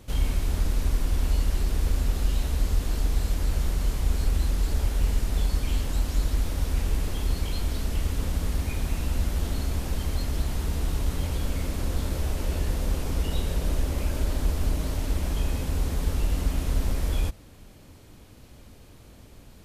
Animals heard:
Black-capped Chickadee, Red-eyed Vireo